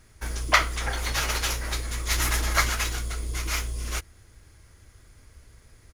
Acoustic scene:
kitchen